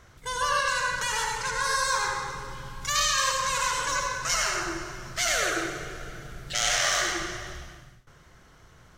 Master Kazooist Cartoon Kevin getting very forceful in front of a cheap Radio Shack clipon condenser with Cooledit effects.
free, improv, kazoo, sample, sound